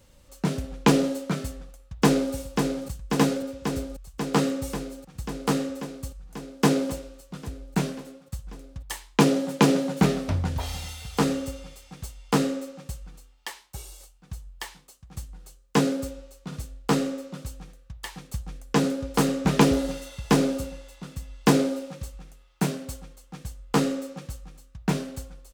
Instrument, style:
drum kit, rock